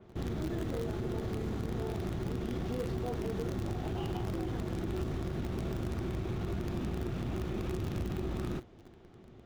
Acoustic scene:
subway